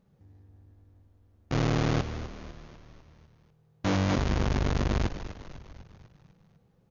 circuit bent keyboard
bent, circuit